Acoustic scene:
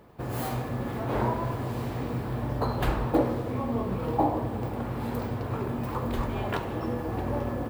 cafe